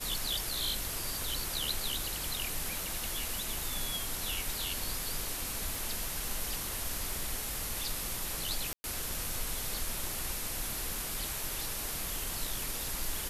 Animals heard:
Eurasian Skylark, House Finch